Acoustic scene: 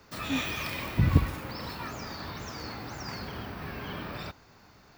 park